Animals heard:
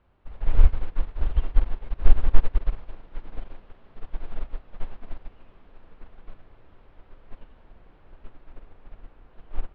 Red-eyed Vireo